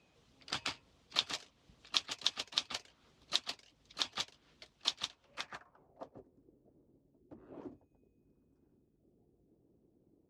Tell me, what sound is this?
Clicking of an old typewriter with a roll and ding at the end